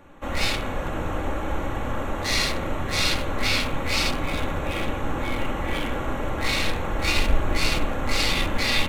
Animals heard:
Steller's Jay